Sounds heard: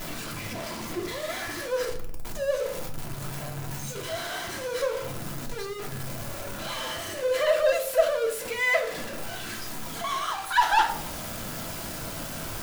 crying and sobbing, human voice